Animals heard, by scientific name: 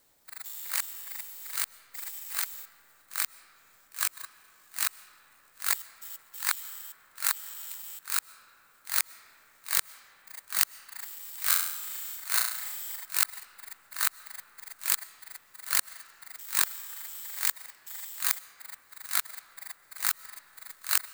Euchorthippus elegantulus